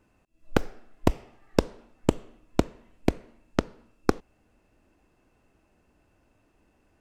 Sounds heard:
chatter, clapping, human group actions, hands